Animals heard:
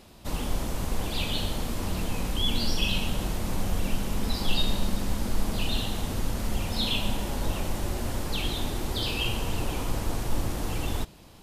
Red-eyed Vireo